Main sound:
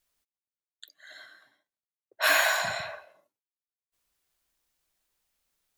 sigh